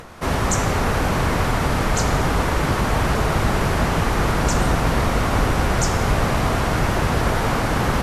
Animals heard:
unidentified bird